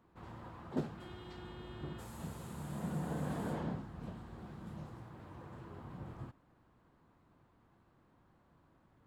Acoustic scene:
bus